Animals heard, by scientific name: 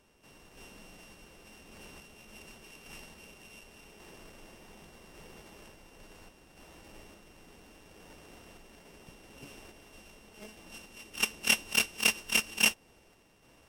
Pholidoptera aptera